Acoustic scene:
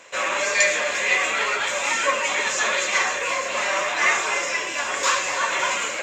crowded indoor